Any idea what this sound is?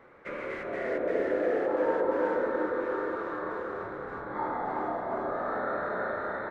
A sort of low-pitch breathing-like sound of some big thing lurking in the deep, useful for background ambient on some kind of scary place.
All components of this were made from mixing various effects together in FL Studio.
ambient, breath, dark, deep, horror